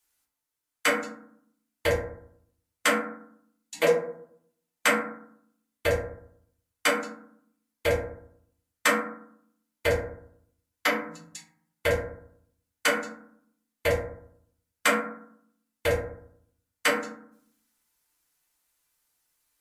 A loop of a grandfather clock with the sound of a shower in the background